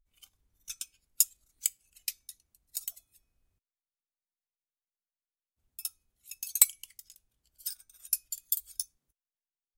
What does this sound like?
cutlery clinking
CZ, Czech